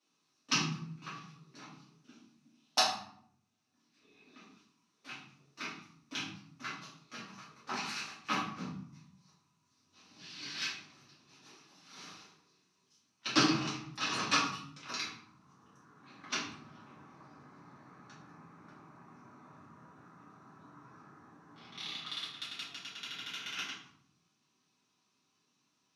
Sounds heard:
footsteps, light switch, window open close